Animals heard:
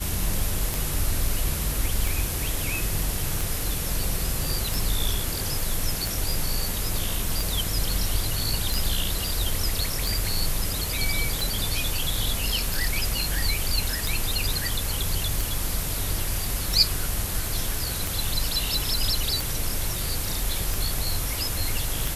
Eurasian Skylark, Hawaii Amakihi